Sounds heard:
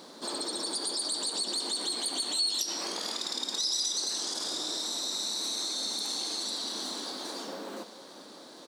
bird vocalization and bird call and bird song, bird, wild animals, animal